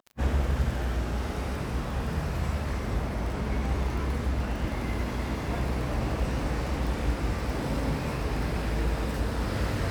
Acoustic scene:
street